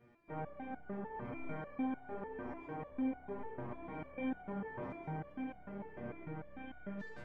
strangeportals90bmp
Vibrant pad and drones mixed in this ambient texture.Ambient texture. 90 bpm 4/4. Duration: 5 bars.
ambient, drone, synth, envirement, pad, textures